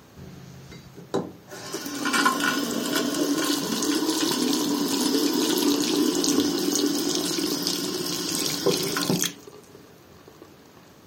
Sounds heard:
running water